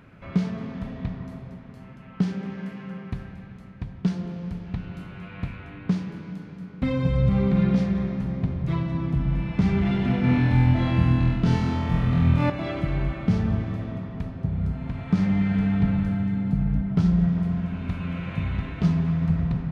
Emotional Original Soundtrack - LAST DAYS
An original composition I made in Fl Studio a really while back and forgot about it. It's different from other tracks and has a lot of reverb. Hope you like it :)
drums, chill, beautiful, dramatic, film, movie, fantasy, post-apocalyptic, original, strings, emotional, guitar, piano, apocalyptic, drama, soundtrack, adventure